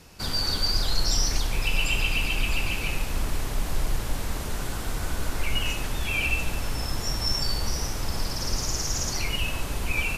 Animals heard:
American Robin, Black-throated Green Warbler, Blue Jay, Northern Parula, Ovenbird